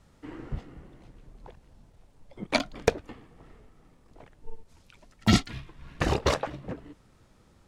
Monster belches + watery belches
Noises I made with my mouth into a Superflux PRO-268A and then heavily processed using compression, multitracking and messing around with formants and pitch.
A collection of belches and burps, with some rather disgusting watery belches at the end.
At some point in the future I'll cut these files up into smaller pieces and remove irrelevant parts.